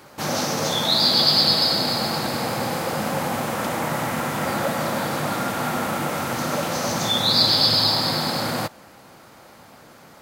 Birds and ambiance
Forest near a town. The bird sounds from the forst combine with the ambiance of the town.